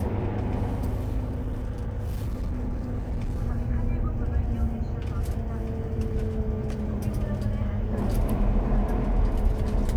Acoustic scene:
bus